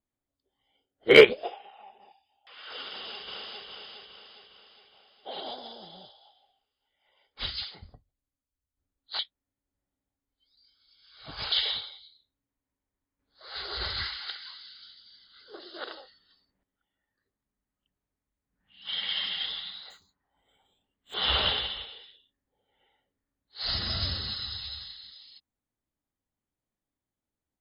I wasn't able to find the right type of ssss hiss on the site, so I recorded a variety for people to use.